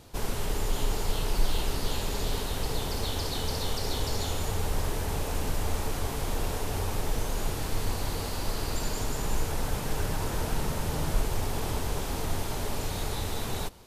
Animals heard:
Black-capped Chickadee, Ovenbird, Pine Warbler